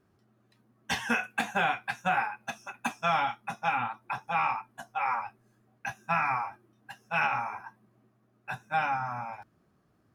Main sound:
cough